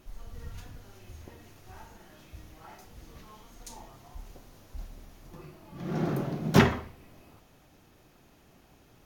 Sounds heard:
wardrobe drawer open close